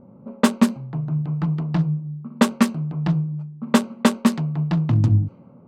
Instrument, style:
drum kit, neworleans